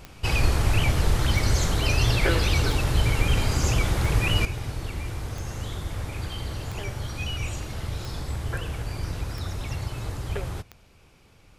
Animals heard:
American Robin, Common Yellowthroat, unidentified bird